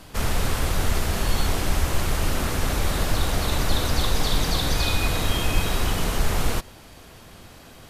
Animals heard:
Hermit Thrush, Ovenbird